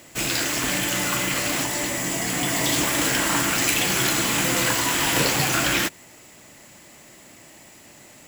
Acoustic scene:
restroom